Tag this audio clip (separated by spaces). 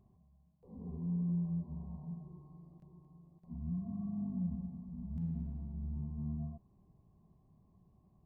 bigfoot effect nature sasquatch sound yeti